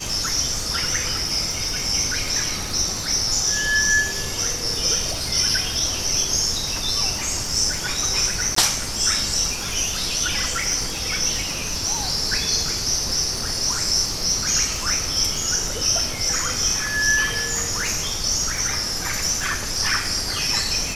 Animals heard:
Black-billed Thrush, Bluish-fronted Jacamar, Buff-throated Saltator, Piratic Flycatcher, Russet-backed Oropendola, Undulated Tinamou, White-winged Becard, unidentified bird